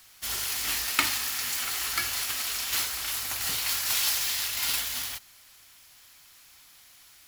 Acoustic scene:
kitchen